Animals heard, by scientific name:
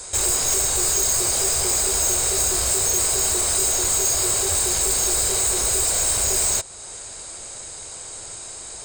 Boana faber